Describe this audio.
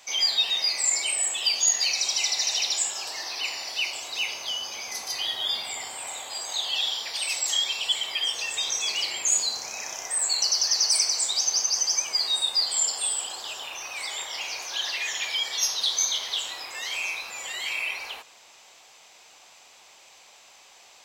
Galleywood Common Soundscape
This was recorded just before 0500 BST on 16/05/2020. This is a small area of woodland in Essex, UK. The recording features birds, including song thrush, wren, woodpigeon and blackcap.
This is a noisy environment, in spite of the lockdown we have at the moment, as it is close to roads, houses and other developments. Because of this, the high pass filter was applied in Audacity and the recording was amplified a little.
Recorded with a Zoom H5 on a tripod.
birdsong, field-recording, soundscape